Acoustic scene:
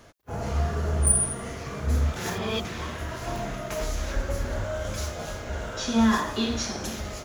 elevator